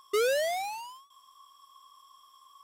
8-bit boing
A simple 8-bit sounding "boing" you might hear in something like a Mario game.
I used Audacity to create and edit a Square Chirp.
boing, 8-bit, square-chirp, audacity